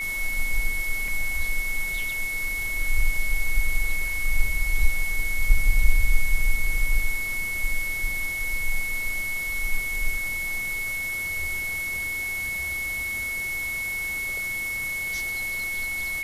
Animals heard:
Eurasian Skylark, Hawaii Amakihi